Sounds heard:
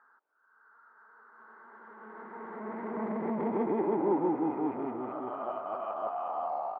laughter, human voice